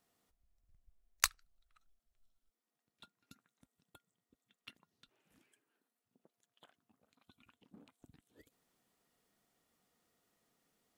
opening a red bull can and taking a sip
drink, can, open, drinking, tin, food, soft-drink